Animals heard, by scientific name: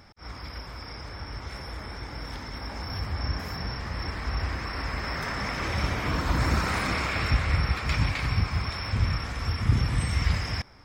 Truljalia hibinonis